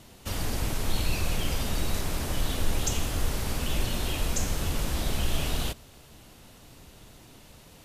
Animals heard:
Eastern Wood pewee, Red-eyed Vireo